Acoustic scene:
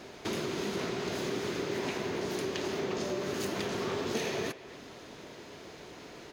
subway station